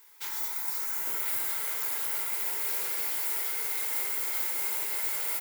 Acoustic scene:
restroom